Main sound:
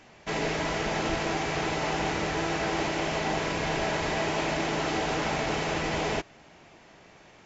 fan